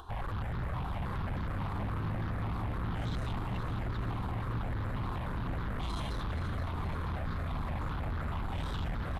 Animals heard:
American Goldfinch, Gray Catbird